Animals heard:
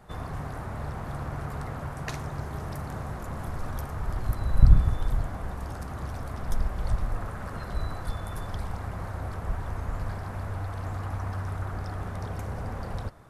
Black-capped Chickadee